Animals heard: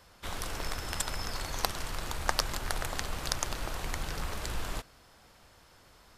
Black-throated Green Warbler